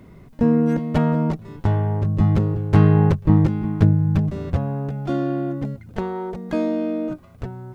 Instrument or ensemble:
acoustic guitar